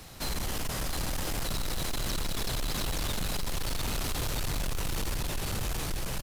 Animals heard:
Blue-headed Vireo, Northern Waterthrush, Winter Wren